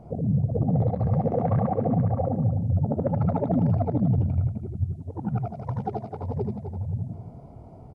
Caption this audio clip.
beneath alien waves, its liquid, but it ain't water....oh and its from 1950